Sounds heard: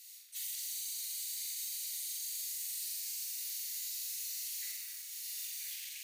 running water, toilet flushing